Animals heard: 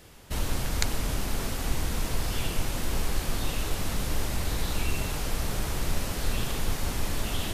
Red-eyed Vireo